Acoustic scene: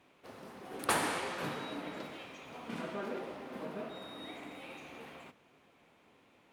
subway station